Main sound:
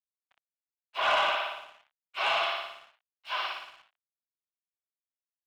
sniff